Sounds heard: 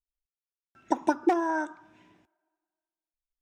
human voice